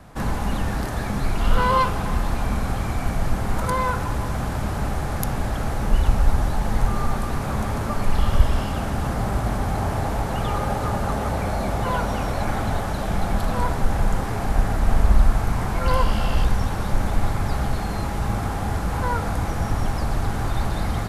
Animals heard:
American Goldfinch, Baltimore Oriole, Canada Goose, Red-winged Blackbird